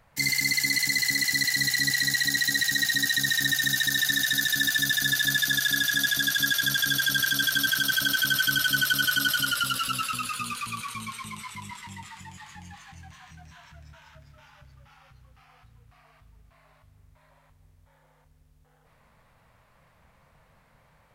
alias effecting
Sampled impression of one of the sounds I made on my Roland D50.
D50, extreme, Synthesizer